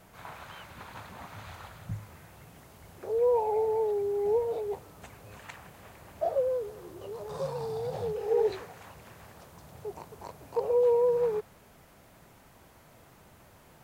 160904 seals at low tide
Seals resting contemplatively on the sandbanks of Scotish Loch Fleet near Dornoch at nearly low tide. Some of them splashing in the heavy tidal flow, others calling lazily.
birds, field-recording, nature, Scotland, seals, water